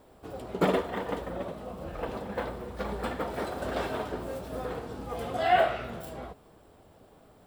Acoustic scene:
crowded indoor